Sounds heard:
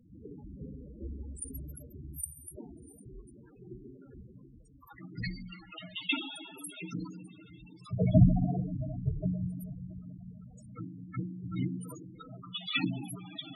door open close, footsteps, keychain